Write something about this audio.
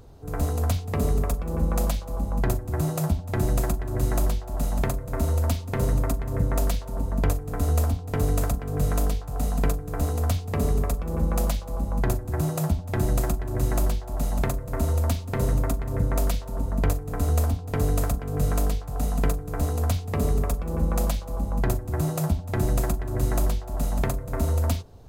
chill music
music, percussion-loop, song, ambient, improvised, chill, loop